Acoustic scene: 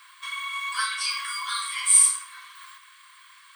subway